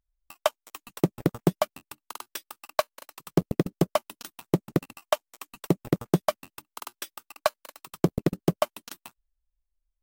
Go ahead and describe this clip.
Glitchy Steps 102bpm
loop, drum